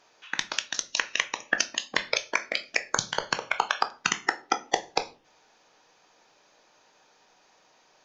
golf clap
Me and some friends clapped into a microphone. This kind of sound is when you don't exactly want a standing ovation but you still need a clap. A bit like at a school assembly where they don't really do much but everyone still has to clap, or if they are the kinds of people who don't really go crazy over anything.
echo, applause, hand